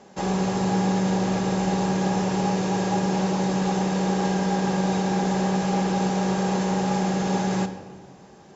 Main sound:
pump